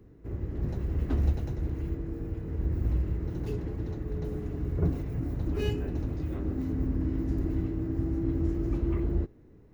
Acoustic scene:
bus